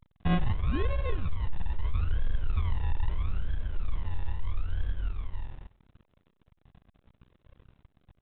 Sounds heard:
piano, keyboard (musical), musical instrument, music